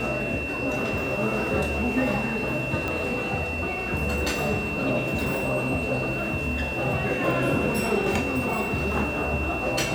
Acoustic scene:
restaurant